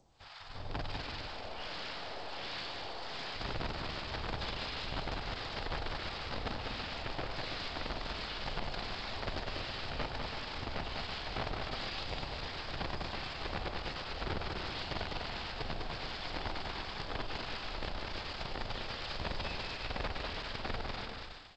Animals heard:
Ovenbird, Red-eyed Vireo